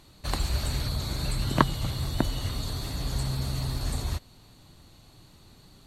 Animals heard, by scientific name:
Neocicada hieroglyphica